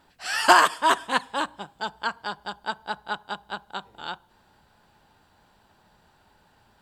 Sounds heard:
laughter, human voice